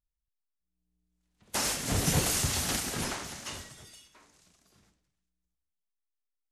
Accident fall drop topple
breaking, crash, dropping, fall, topple